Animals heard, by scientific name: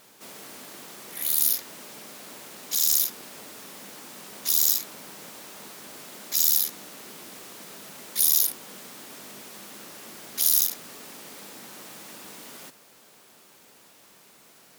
Chorthippus brunneus